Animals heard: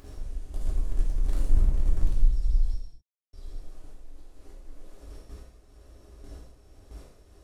Hawaii Amakihi